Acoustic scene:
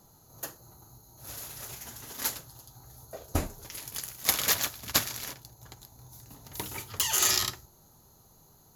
kitchen